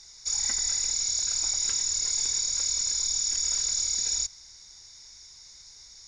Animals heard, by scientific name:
Boana albopunctata